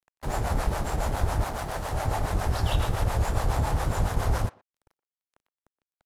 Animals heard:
Black-capped Chickadee, Red-eyed Vireo